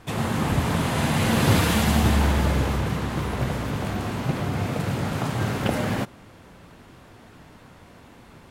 Tokyo - Hiroo street
Walking down the main street in Hiroo on a Saturday afternoon in May 2008. Recorded on a Zoom H4 and is unprocessed apart from a low frquency cut and minor volume automation. General street atmos, footsteps, passing traffic, voices etc.
field-recording, hiroo, japan, japanese, street, tokyo, traffic, voice